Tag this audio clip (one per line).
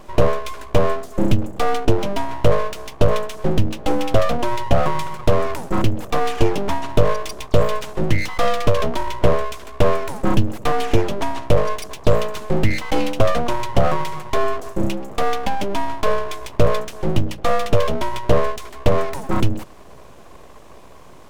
intros
blip
bleep
game
melody
intro
music